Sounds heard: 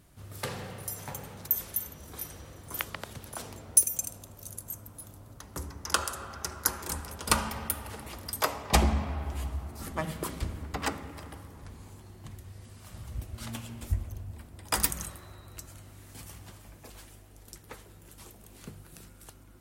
door open close, footsteps, keychain